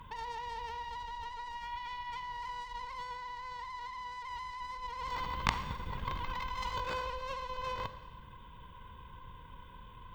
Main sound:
mosquito